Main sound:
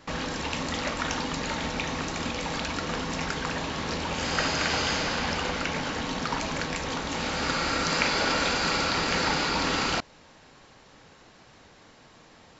pump